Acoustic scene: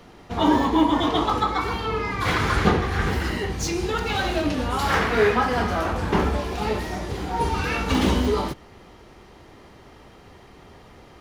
cafe